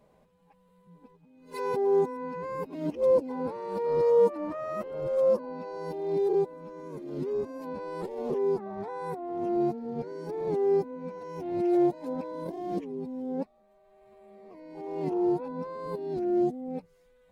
Acoustic guitar horror
Freaky guitar sound fx inspired by Amon Tobin. I can't play guitar at all, so I tried to make things interesting by reversing the umpteenth failed take I shot and pitching things around with Melodyne.
acoustic, guitar, sad-clowns, pitched, amon-tobin, horror, deadly, freaky